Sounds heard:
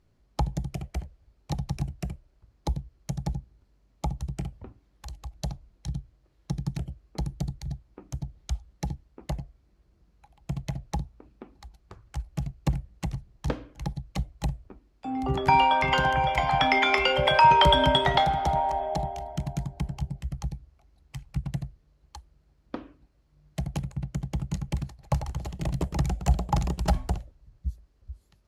keyboard typing, phone ringing